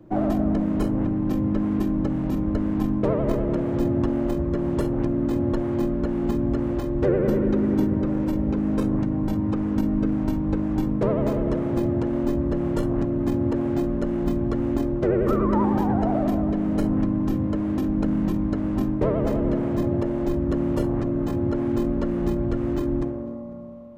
squeaky clean retro beat
layered retro synth beat
beat, clean, retro